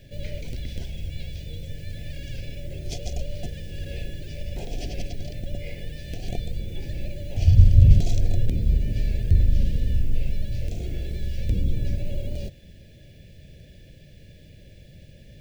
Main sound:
mosquito